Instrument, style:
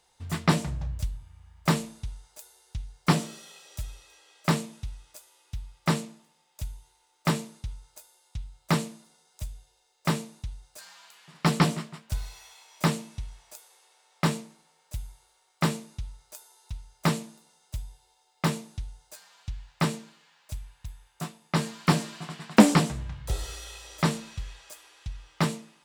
drum kit, rock